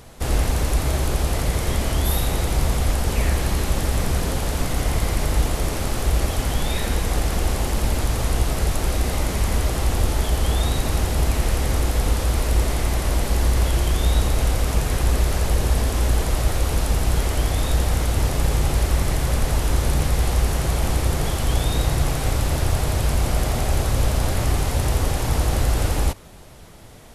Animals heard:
Eastern Wood-Pewee